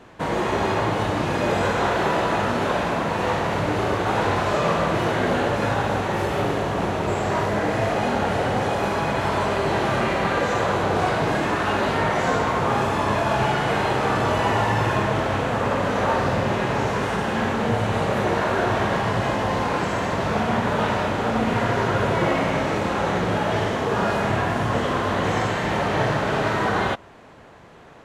Recorded with an indirect view of a busy hub of pubs and clubs playing all arabic music. The soundscape is that of distant Music, People and General ambience at night.
Location Beirut-lebanon Hamra indoor hall.
Used stereo shoeps into a 788 Sound devices recorder.